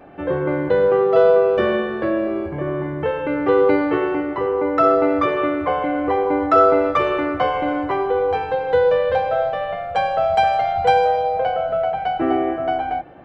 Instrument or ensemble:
solo piano